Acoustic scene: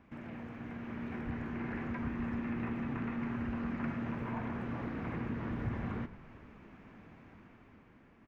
residential area